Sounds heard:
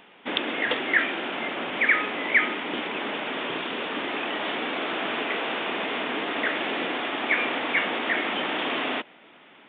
bird vocalization and bird call and bird song, bird, wild animals, animal